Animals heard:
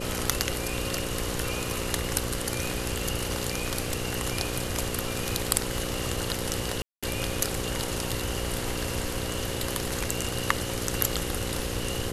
Canada Goose